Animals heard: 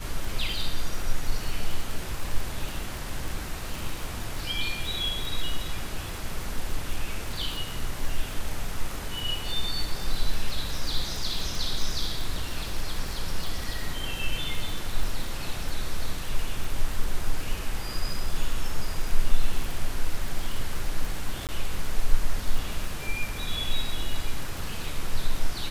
Blue-headed Vireo, Hermit Thrush, Ovenbird, Red-eyed Vireo